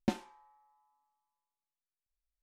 This sample pack contains 109 samples of a Ludwig Accent Combo 14x6 snare drum played by drummer Kent Breckner and recorded with eight different microphones and multiple velocity layers. For each microphone there are ten velocity layers but in addition there is a ‘combi’ set which is a mixture of my three favorite mics with ten velocity layers and a ‘special’ set featuring those three mics with some processing and nineteen velocity layers, the even-numbered ones being interpolated. The microphones used were a Shure SM57, a Beyer Dynamic M201, a Josephson e22s, a Josephson C42, a Neumann TLM103, an Electrovoice RE20, an Electrovoice ND868 and an Audio Technica Pro37R. Placement of mic varied according to sensitivity and polar pattern. Preamps used were NPNG and Millennia Media and all sources were recorded directly to Pro Tools through Frontier Design Group and Digidesign converters. Final editing and processing was carried out in Cool Edit Pro.